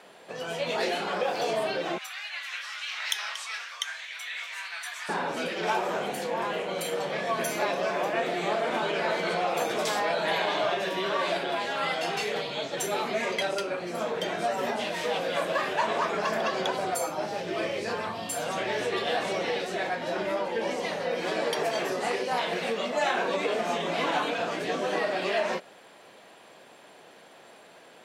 Murmullo - restaurante | Murmur - restaurant
publico, place, murmur, people, publicspaces, murmullo, peopleeating, public, eating